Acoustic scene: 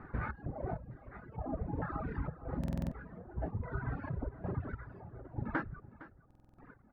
street